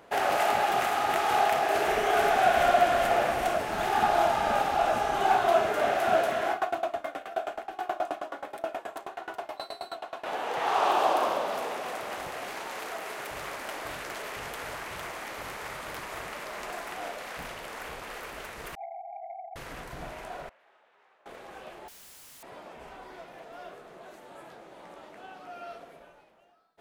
This is an extract of a sound recording I made at the Brentford vs Swansea match on 12th September 2006, which I used to open the play "There'll always be a Brentford" performed at the Questors Theatre, Ealing, London in November 2006.
The play commemorates 100 years of Brentford FC at its present home Griffin Park.
This extract happened around six minutes into the game when, briefly, Brentford were in control. They lost the game 2-0. The referee for the game was Graham Poll, who was still trying to repair his reputation after his handling of the Australia-vs-Croatia match in the World Cup in Germany.